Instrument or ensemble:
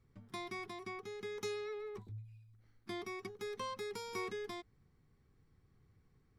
acoustic guitar